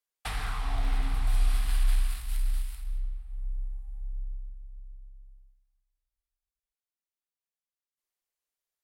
Spell explosion 2
Heavily relying on granular synthesis and convolution
impact, wizard, explosion